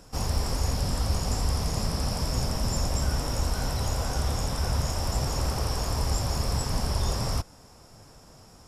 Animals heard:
Black-capped Chickadee